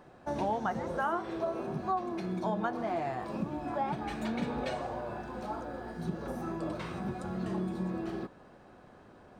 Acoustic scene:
restaurant